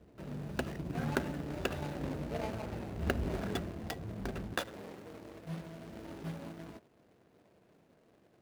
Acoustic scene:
restaurant